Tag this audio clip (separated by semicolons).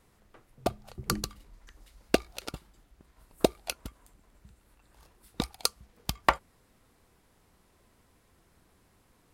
Rennes; CityRings; France